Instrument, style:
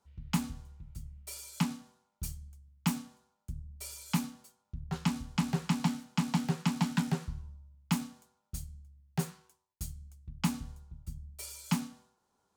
drum kit, funk